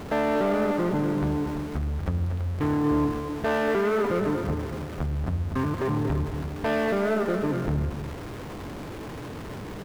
blues.loop03
a few looping blues bars played on Ibanez electric guitar>KorgAX30G>iRiver iHP120 /unos cuantos compases de blues tocados en una guitarra electrica con distorsion
blues, electric-guitar, loop, musical-instruments